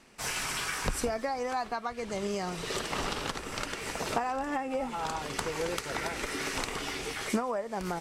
water entering in the deposits so we can drink it!
fluids, liquids